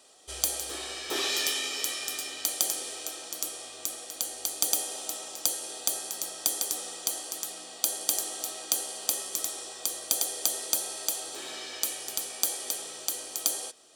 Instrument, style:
drum kit, jazz